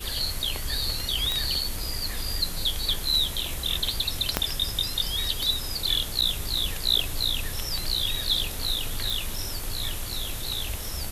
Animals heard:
Eurasian Skylark, Hawaii Amakihi